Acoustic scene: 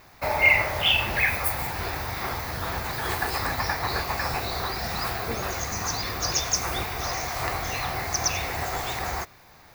park